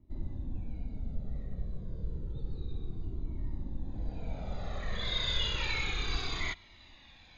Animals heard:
Hauxwell's Thrush, Piratic Flycatcher